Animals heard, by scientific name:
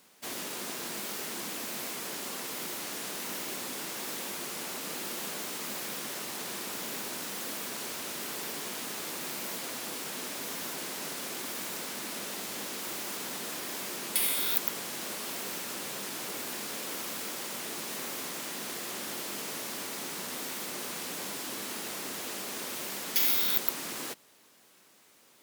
Isophya modestior